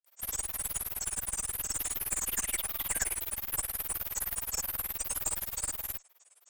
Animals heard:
Amazonian Trogon, Buff-breasted Wren, Cobalt-winged Parakeet, Gray-fronted Dove, Striped Woodcreeper, Thrush-like Wren, unidentified bird